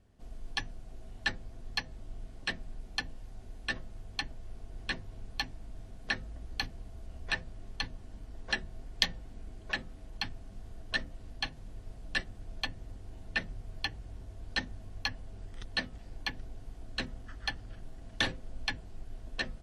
Grandads Wall Clock c1926
A recording of my grandfather's old pendulum wall clock, made in about 1926. The mechanism is worn and ticks unevenly, with occasional clunks from damaged cogwheel teeth. Recorded from inside the case, it is entirely unedited so contains slight ambient noise.
Old-clock, Pendulum-clock, uneven-tick, Wall-clock, worn-clock